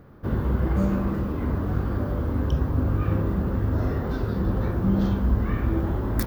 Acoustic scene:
residential area